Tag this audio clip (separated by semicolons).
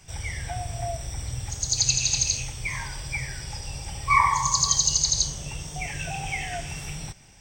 jungle; chirping; forest